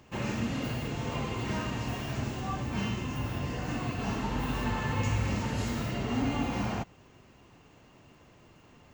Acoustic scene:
crowded indoor